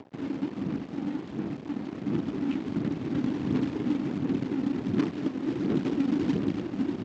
Thunder Rain Backyard
Thunder and rain bouncing off some things in my back yard.